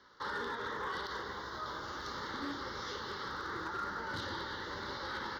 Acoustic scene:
park